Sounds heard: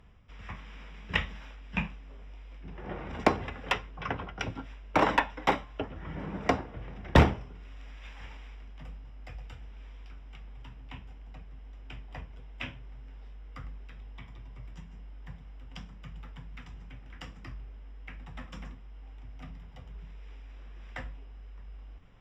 footsteps, keyboard typing, wardrobe drawer open close